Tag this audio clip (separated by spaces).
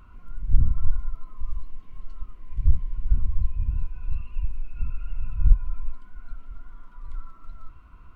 quiberon wind